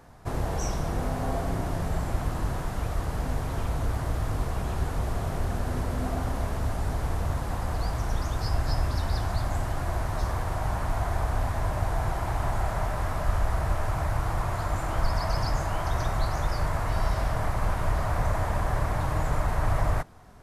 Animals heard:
American Goldfinch, Eastern Kingbird